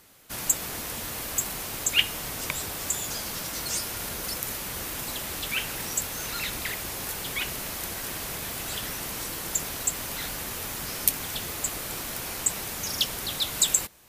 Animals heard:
Common Bulbul, Red-cheeked Cordonbleu